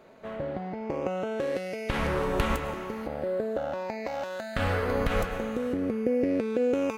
Loop made using Vanguard. cheers :)